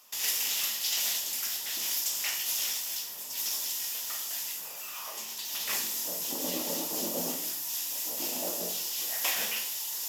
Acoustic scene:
restroom